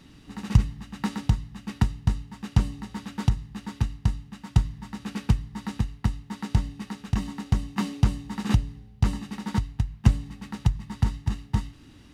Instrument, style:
drum kit, jazz